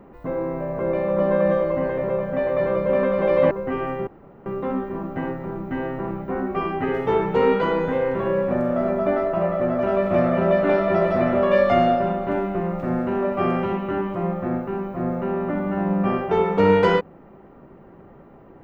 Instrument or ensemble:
solo piano